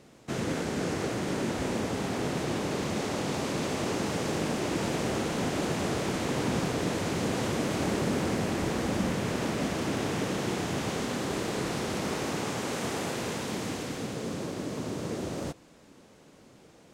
Low Rolling Surf 1
Constant low rolling surf coming onto the a shallow sloping sandy beach, recorded from about 20 meters from the water.
ambience, ocean, stereo, surf